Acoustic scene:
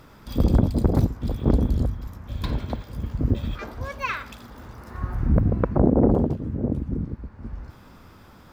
residential area